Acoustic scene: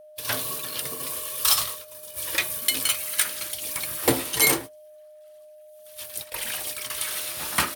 kitchen